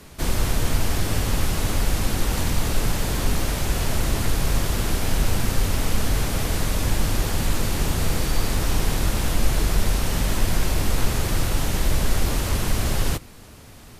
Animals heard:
Black-throated Green Warbler